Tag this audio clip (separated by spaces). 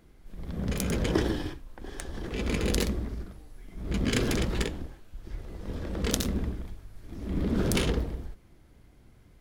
chair hardwood-floor wheels